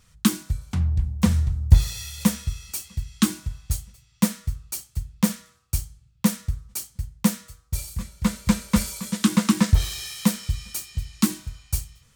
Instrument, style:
drum kit, rock